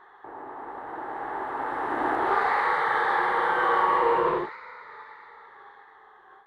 THis is a spooky effect of a ghost sliding by